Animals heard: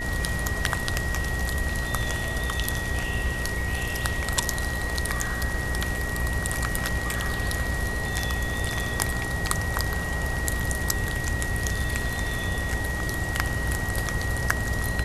Blue Jay, Great Crested Flycatcher, Red-bellied Woodpecker